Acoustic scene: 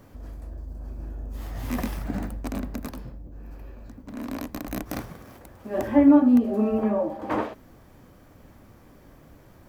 elevator